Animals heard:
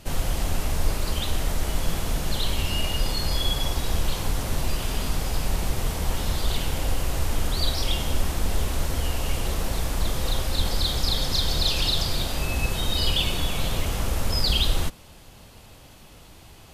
Hermit Thrush, Ovenbird, Red-eyed Vireo